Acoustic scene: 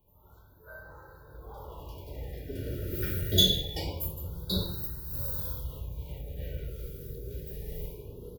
elevator